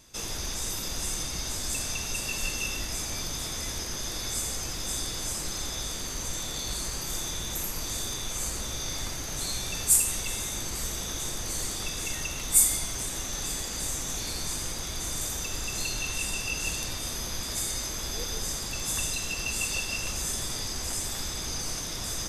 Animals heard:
Amazonian Motmot, Hauxwell's Thrush